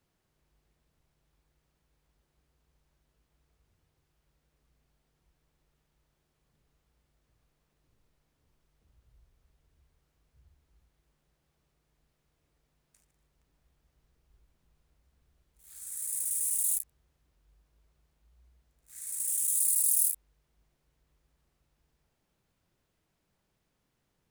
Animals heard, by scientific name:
Chorthippus biguttulus